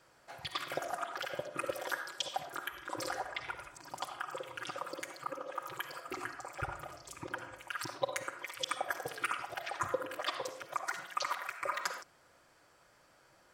squishy flesh thingy seamless
a seamless, loopable, squishy, fleshy, gross sound
gore, stirring, flesh, loopable, slime, wet, gurgle, squishy, gross, sticky, seamless, loop, squish, squelch